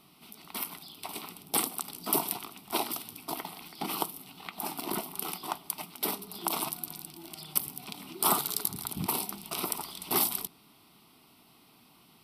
This sound is foot steps on gravel.
gravel, foot, steps